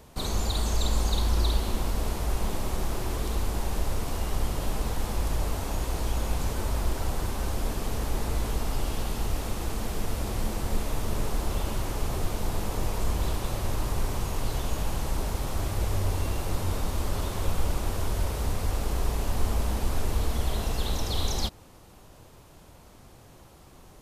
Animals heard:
Blackburnian Warbler, Ovenbird